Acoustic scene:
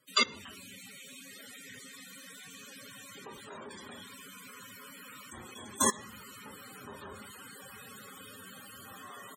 kitchen